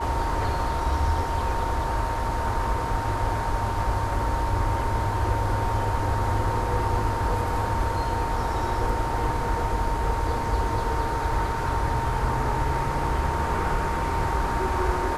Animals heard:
Eastern Towhee